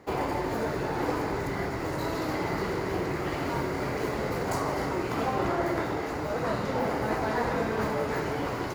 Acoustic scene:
subway station